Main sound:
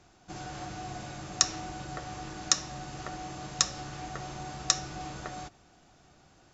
valve